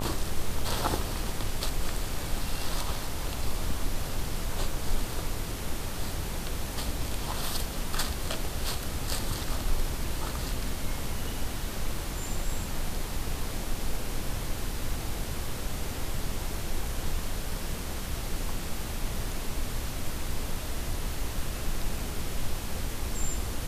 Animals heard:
Brown Creeper, Hermit Thrush